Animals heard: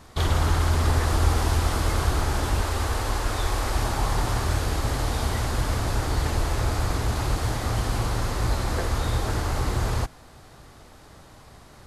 Belted Kingfisher, Gray Catbird